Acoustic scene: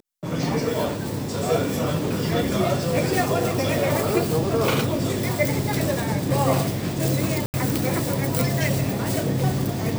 crowded indoor